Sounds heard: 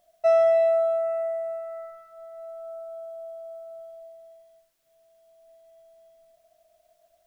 keyboard (musical), musical instrument, music